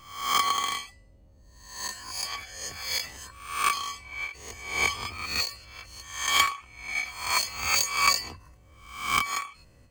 metal on metal
hitting a small metal bowl in various ways with a metal bar